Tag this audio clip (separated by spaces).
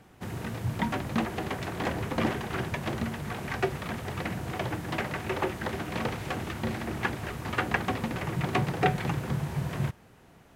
persistent rain rhythm skylight window